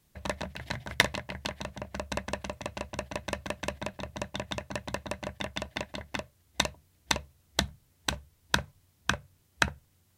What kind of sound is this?
Fr : Un couteau sur une planche de bois
En : A knife on wood.
Couteau, cuisine, kitchen, knife, wood